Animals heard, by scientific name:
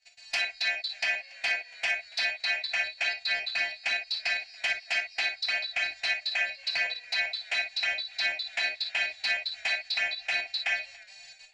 Dendropsophus nanus, Physalaemus albonotatus, Scinax fuscovarius